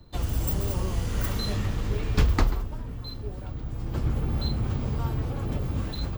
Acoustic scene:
bus